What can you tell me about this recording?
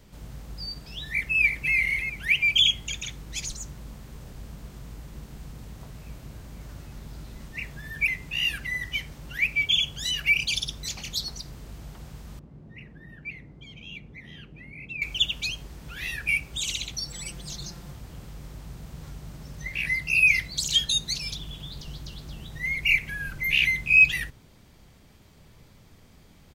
A subtle garden atmosphere. Drone ambiance. Birds singing at various distance, an occasional flee passes by, a distant ship, Wind. Recorded at Røsnæs, Denmark in May 2008 with Zoom H2 build-in microphones.